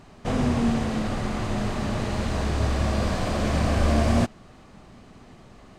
A large truck (a garbage truck if I remember right) driving by. In stereo